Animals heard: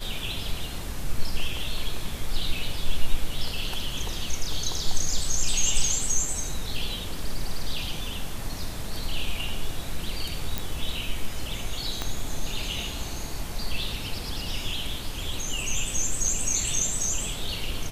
Black-and-white Warbler, Black-throated Blue Warbler, Eastern Wood pewee, Ovenbird, Red-eyed Vireo, Veery